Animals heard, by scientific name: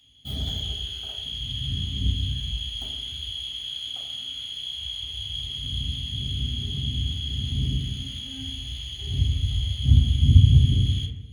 Gryllotalpa vineae